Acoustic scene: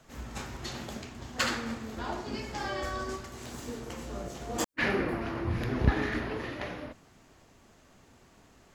crowded indoor